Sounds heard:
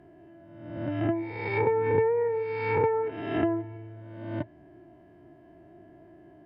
electric guitar, guitar, plucked string instrument, musical instrument, music